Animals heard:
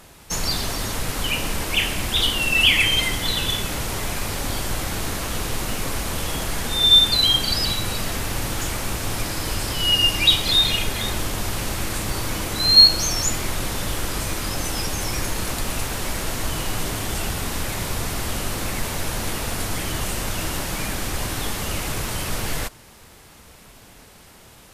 Hermit Thrush, Hermit Warbler